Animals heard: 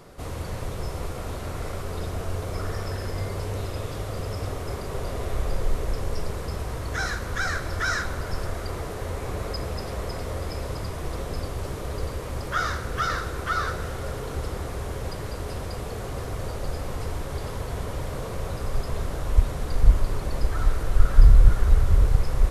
American Crow, Red-bellied Woodpecker